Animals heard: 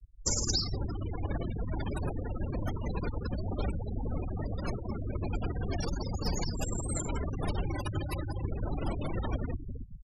Blackburnian Warbler, Northern Parula